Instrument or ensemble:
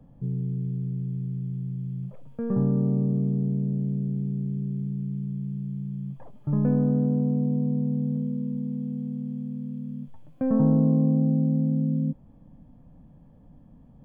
electric guitar